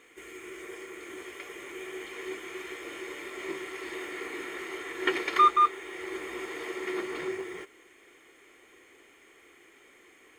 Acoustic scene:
car